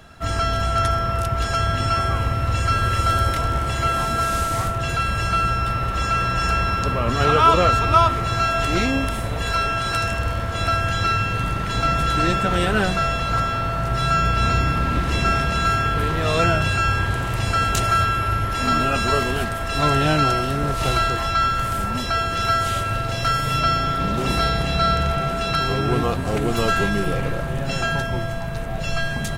Paisaje sonoro Grupo 2
The soundscape is the result of the sum of different sound effects recorded at the port, edited and processed with Logic.
boat, conversations, hammer, motor, water